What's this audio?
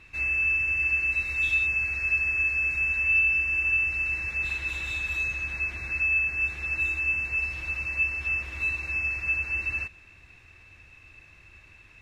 This time: The beautiful sounds of HOME office life.
The power company showed up in the front yard of one of our work-from-home employees, to trim back the trees growing near the power lines. For them to accomplish their work, it was apparently necessary that no one else in the neighborhood accomplish any work - hence they enabled this brain-jammer signal.
At least the blue jays understood our feelings (heard in background).